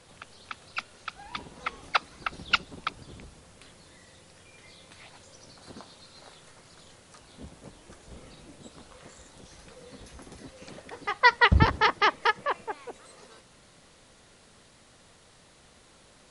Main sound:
bird chirp